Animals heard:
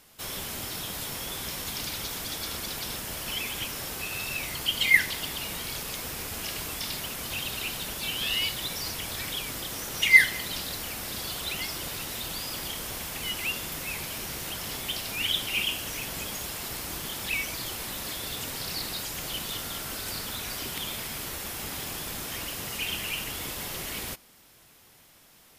African Black-headed Oriole, Violet-backed Starling